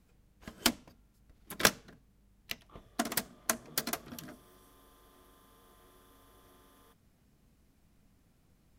Tape Deck Startup
24, analog, analogue, bit, kassette, machine, mix, Sound-Effect, startup, stereo, tape, wave